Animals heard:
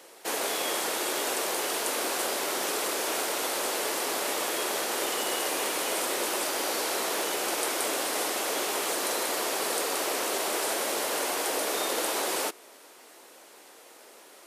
Hermit Thrush